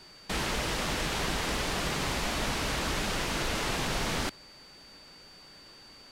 Moog Minimoog Pink Noise
Just plain noise. Use this to modulate analog gear or similar.
minimoog, moog, noise, pink